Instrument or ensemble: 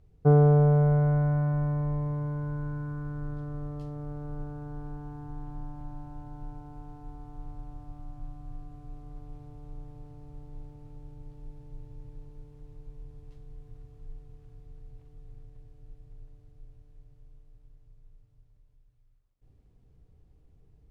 grand piano